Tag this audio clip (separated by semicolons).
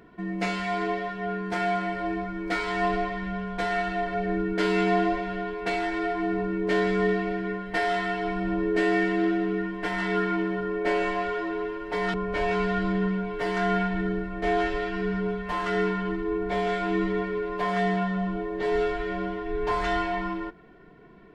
bells; Church; churchbells; Field-recording; steeg